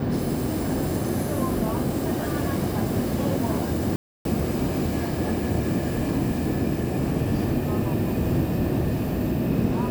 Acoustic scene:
subway